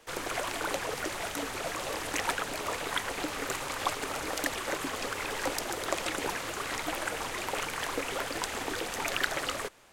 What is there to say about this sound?
GLUCKERN 12SEK
babbling, brook, creek, flow, gurgle, liquid, relaxing, river, stream, trickle, water